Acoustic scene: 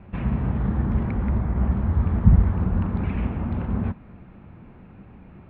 park